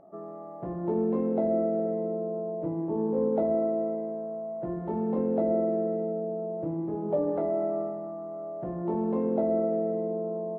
Piano loops 043 octave long loop 120 bpm
120, bpm, free, loop, music, Piano, reverb, samples, simple, simplesamples